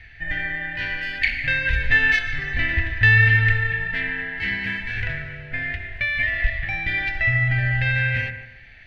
Light acoustic jazz instrumental composition. Rythm and solo guitar.